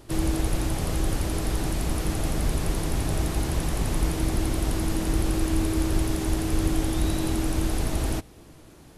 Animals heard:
Eastern Wood-Pewee